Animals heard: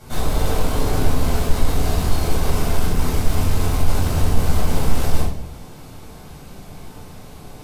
Winter Wren